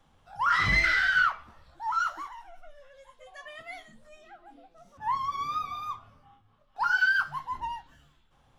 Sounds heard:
screaming, human voice